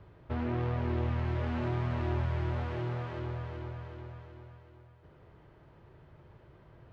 BflatEflat-PulseLongADSR
Pulse made on Roland Juno-60 Synthesizer